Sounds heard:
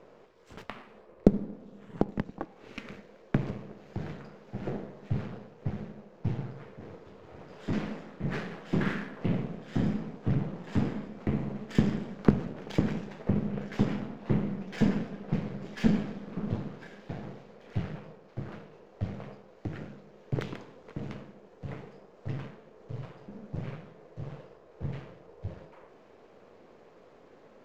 footsteps